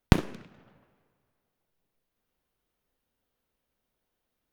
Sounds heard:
fireworks, explosion